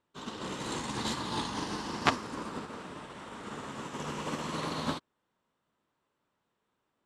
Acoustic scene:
street